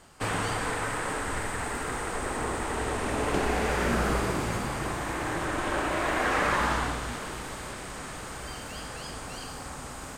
The sound of cars passing overhead heard from underneath a bridge.
Recorded using the Zoom H6 XY module.
busy, car, cars, city, field-recording, road, street, traffic, urban